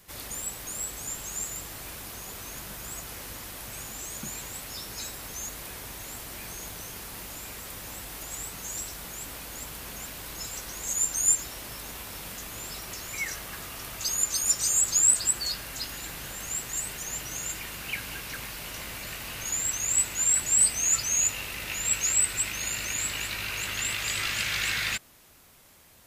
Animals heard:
Red-cheeked Cordonbleu